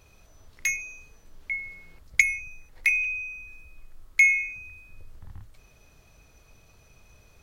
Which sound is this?
a wind chime
ting, chime, jingle-bell, bells, chimes, bell, wind-chimes, ring, clink, jingle, ding